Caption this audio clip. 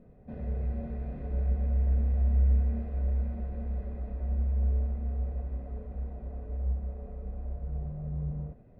Horror scary ghost low-mid
drone, horror, Mood, soundscape, tone